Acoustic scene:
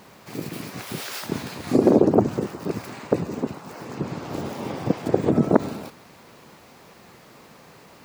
residential area